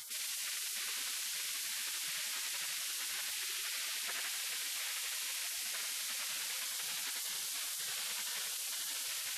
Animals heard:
Gray Catbird, Northern Cardinal